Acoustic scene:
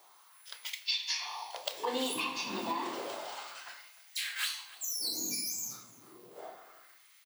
elevator